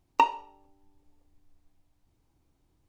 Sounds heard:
bowed string instrument, musical instrument, music